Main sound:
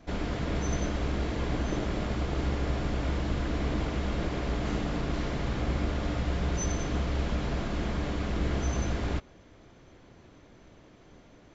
fan